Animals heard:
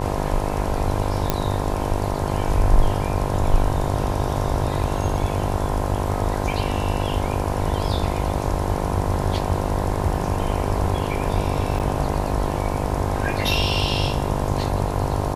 Red-winged Blackbird, Song Sparrow, unidentified bird